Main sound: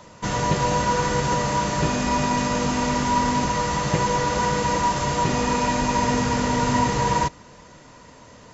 slide rail